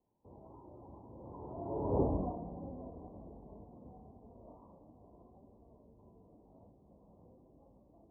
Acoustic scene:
crowded indoor